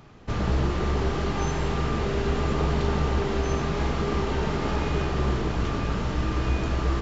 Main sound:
fan